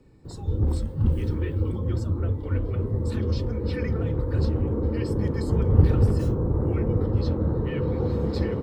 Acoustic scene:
car